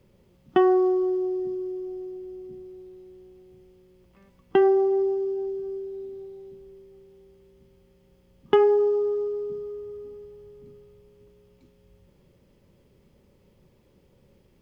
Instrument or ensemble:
electric guitar